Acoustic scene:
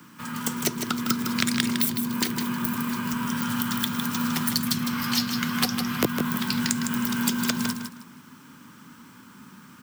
restroom